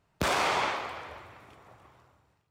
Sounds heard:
explosion